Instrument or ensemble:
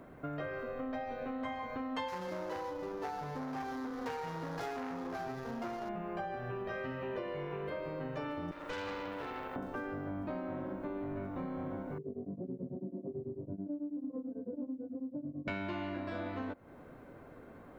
solo piano